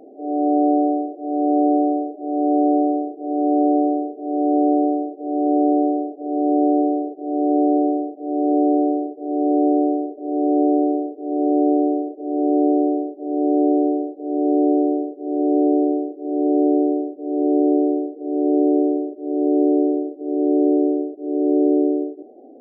Long multisamples of a sine wave synthesized organ with some rich overtones, great singly or in chords for rich digital organ sounds.
drone, multisample, organ, pad, synth